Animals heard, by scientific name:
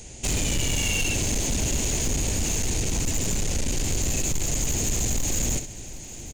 Physalaemus albonotatus